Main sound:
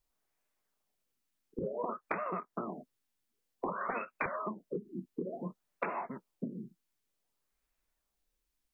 cough